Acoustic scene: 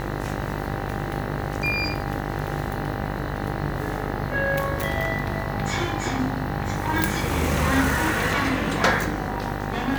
elevator